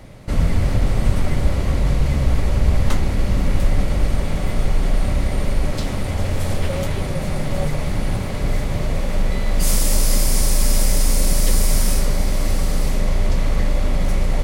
A sound of driving a bus.
bus, driving, people